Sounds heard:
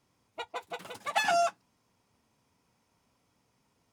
chicken and rooster, fowl, livestock and farm animals and working animals, animal